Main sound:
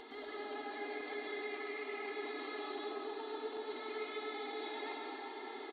mosquito